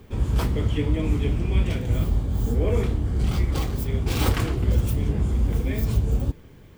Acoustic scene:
crowded indoor